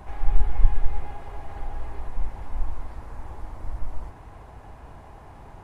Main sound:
train